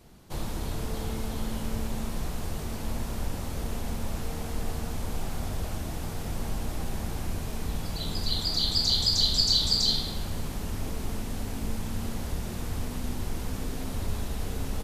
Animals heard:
Ovenbird